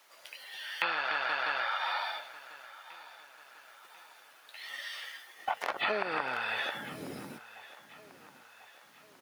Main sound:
sigh